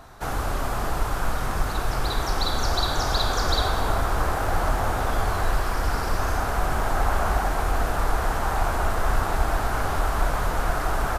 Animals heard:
Black-throated Blue Warbler, Ovenbird